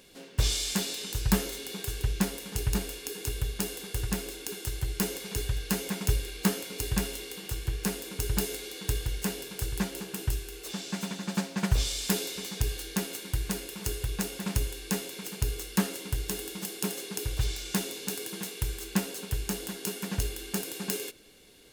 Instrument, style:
drum kit, dance